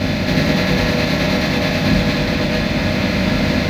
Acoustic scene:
restroom